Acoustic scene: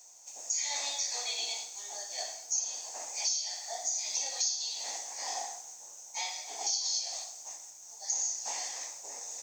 subway